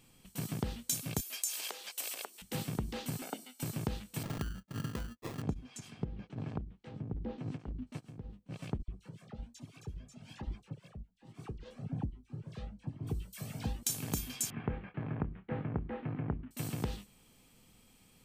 Different & Phase
Only the built in filter was used.All samples start with the unprocessed loop (VST Effect bypassed) and then the effect is switched on.This sample is a rhythmic loop running through the Trance Gate pattern gate and built in filter with LFO. Filter set to LP with very high settings on resonance, cutoff and modulation.This sample is a rhythmic loop running through the Trance Gate pattern gate and built in filter with LFO. Slightly different gate patterns and filter settings used to process the left and right channels, the phase on one of the channels was also inverted before mixing back.
drums, effect, filter, gate, lofi, loop, test, vst